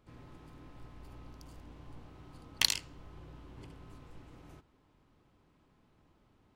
cracker drop on table
click, cracker, drop